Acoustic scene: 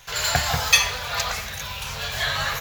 crowded indoor